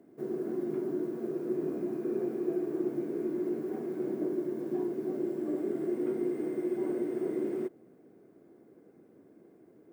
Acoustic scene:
subway